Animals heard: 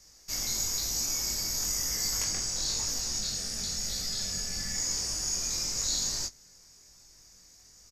Hauxwell's Thrush